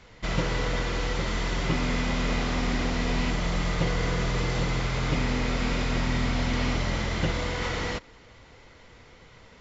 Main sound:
slide rail